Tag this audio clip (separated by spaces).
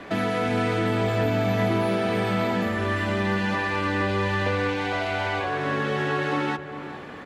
acoustic arrangement beautiful cello classic classical elf fantasy flute forest game happy harp magic magical medieval music orchestra romantic rpg strings theme themes violin